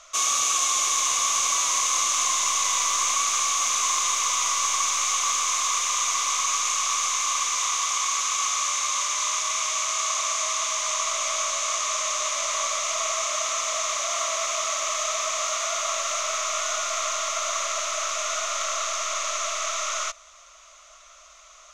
This sample is part of the "Space Drone 2" sample pack. 5 minutes of pure ambient space drone. A darker variation on the same theme as the other samples in this pack.